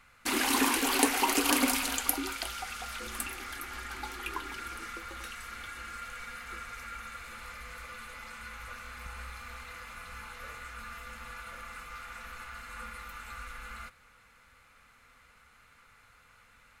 toilet flush 01
Water flush in a toilet bowl; then water fills a flushing box.